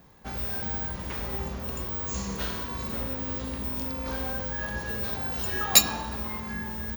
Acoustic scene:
restaurant